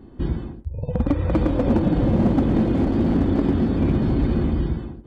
lion mad
A slowed down of Asteroid's bear_mad.
This just sounds like a lion or something else growling over and over.
ROAR